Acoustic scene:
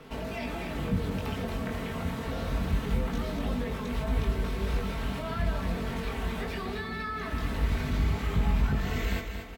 residential area